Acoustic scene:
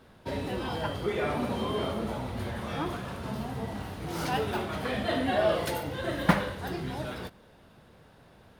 restaurant